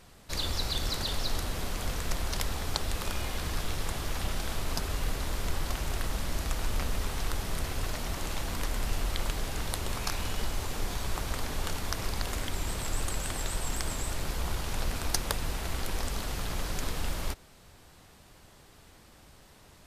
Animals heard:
Black-and-white Warbler, Ovenbird, Wood Thrush